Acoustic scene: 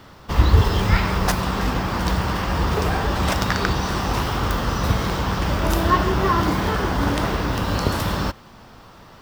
residential area